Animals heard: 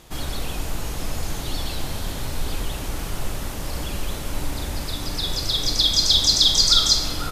American Crow, Black-capped Chickadee, Brown Creeper, Ovenbird, Red-eyed Vireo